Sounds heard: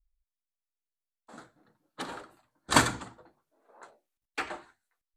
window open close